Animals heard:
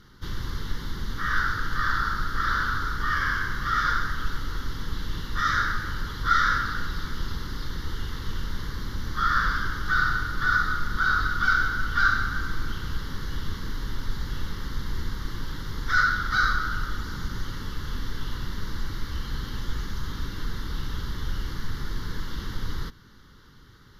American Crow